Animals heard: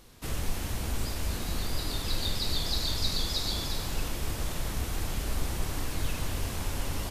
Eastern Wood pewee, Ovenbird